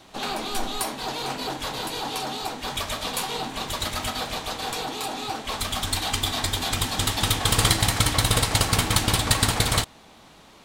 FP Diesel Tractor Start Run
Ford 4000 Diesel Tractor starts and runs in cold weather.